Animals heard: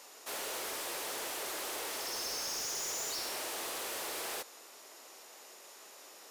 Northern Parula